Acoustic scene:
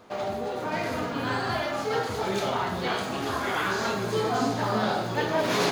cafe